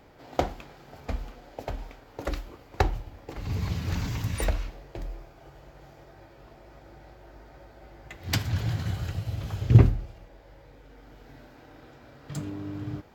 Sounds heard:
footsteps, microwave, wardrobe drawer open close